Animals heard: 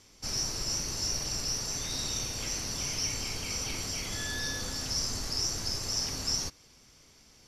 Piratic Flycatcher, White-winged Becard